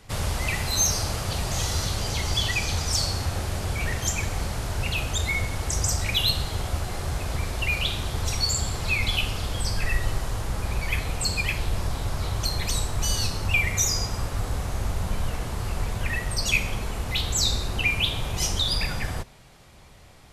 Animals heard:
Gray Catbird, Ovenbird